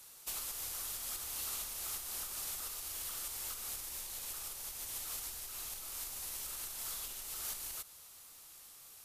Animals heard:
Unknown Mammal